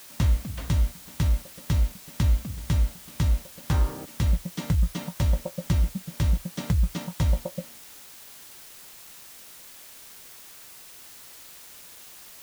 Don't Let Go LOOP 120 noVOX
Created in Reason 10 with NN19 patches. 120 bpm 4416